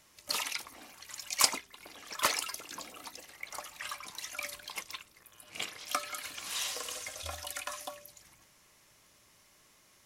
wet cloth
Set of water sounds we made for our sound library in our studio in Chiang Mai, North Thailand. We are called Digital Mixes! Hope these are useful. If you want a quality 5.1 or 2.1 professional mix for your film get in contact! Save some money, come to Thailand!
drops, splash, glug, pour, pee, drink, sponge, drips, dripping, tap, liquid, alex-boyesen, gurgle, gargle, drain, wet-cloth, drip, sink, bubble, water, watery, urinate, ed-sheffield, trickle